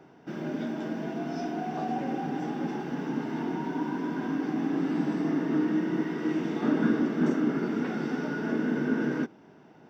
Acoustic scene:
subway